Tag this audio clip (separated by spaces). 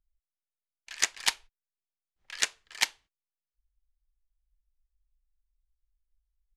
load cock action mossberg-12-gauge gun mossberg 12-gauge weapon rifle reload shotgun pump-action mossberg-12-bore